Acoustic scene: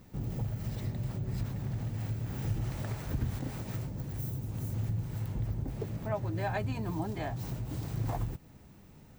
car